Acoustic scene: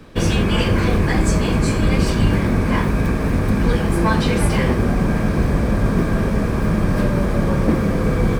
subway